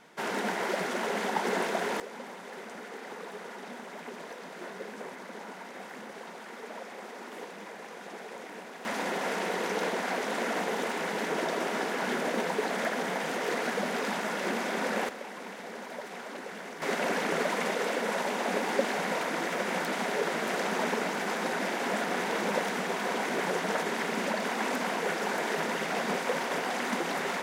noise of a small stream. Recorded with Primo EM172 capsules inside widscreens, FEL Microphone Amplifier BMA2, PCM-M10 recorder. Near El Hoyo (Ciudad Real, Spain)
field-recording, Spain